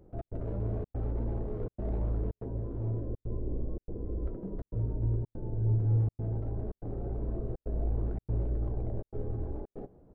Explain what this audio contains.
Emergency landing on an alien planet. It's a stormy ice planet.
2 Synthesizers used:
V-Station, Firebird (a good freeware synth)